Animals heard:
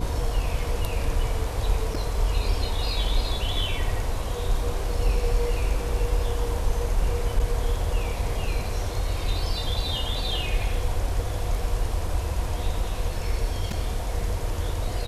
Gray Catbird, Tufted Titmouse, Veery